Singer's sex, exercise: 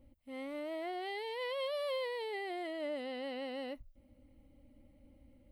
female, scales